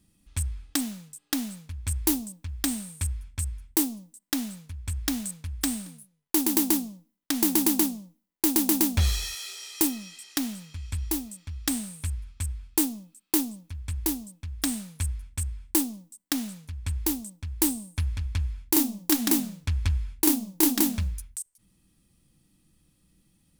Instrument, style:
drum kit, funk